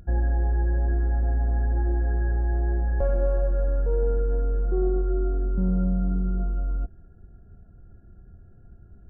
Cosmic Glow track with nice and warm sound. Track features piano. Warm and sad pad. Plugins Sylenth 1, Massive, Zebra 2. BPM 70. Ableton 9, 7 Midi Channels.
Music & Project Files: DOWNLOAD
Regards, Andrew.